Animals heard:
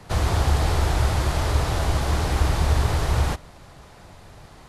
unidentified bird